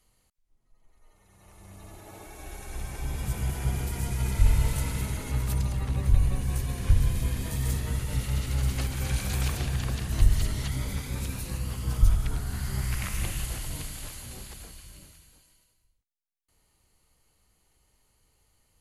Have You Ever Teleported?
The meat of this sound is actually my truck horn, believe it or not. I Paulstretched (an effect in Audacity) the sound of my truck horn, lowered the noise, and added some reversed coins bouncing around in each stereo ear to make this sound.
space, portal, science, sound, teleport